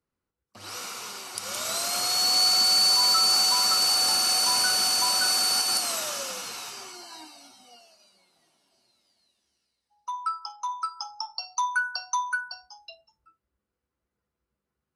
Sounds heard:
phone ringing, vacuum cleaner